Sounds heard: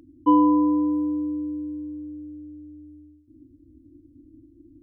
bell